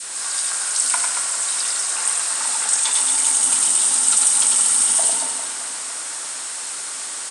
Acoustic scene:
restroom